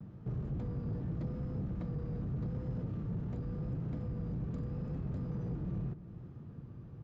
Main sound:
slide rail